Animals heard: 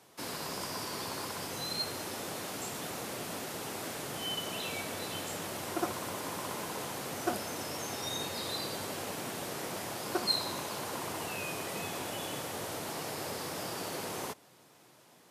Hermit Thrush, Hermit Warbler, Orange-crowned Warbler